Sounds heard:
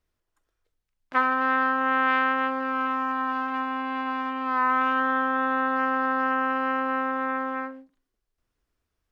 trumpet, brass instrument, musical instrument, music